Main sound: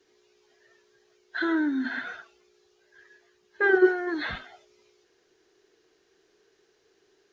sigh